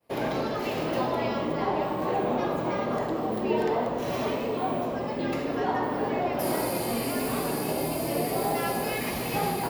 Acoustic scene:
cafe